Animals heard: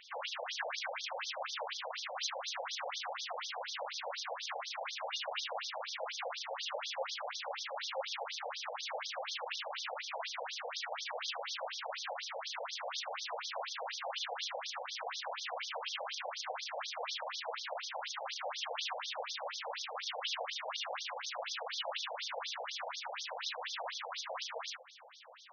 Red-eyed Vireo, unidentified bird